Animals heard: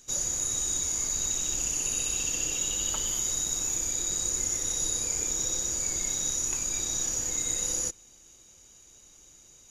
Amazonian Barred-Woodcreeper, Hauxwell's Thrush, Striped Woodcreeper